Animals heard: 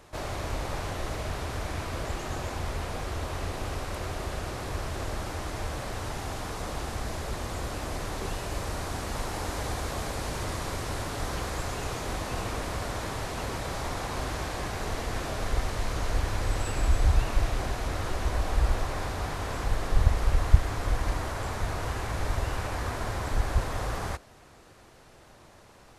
Black-capped Chickadee, Cedar Waxwing